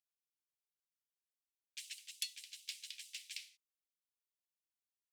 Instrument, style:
drum kit, hiphop